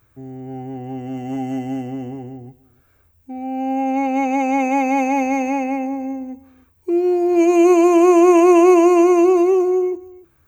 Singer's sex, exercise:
male, long tones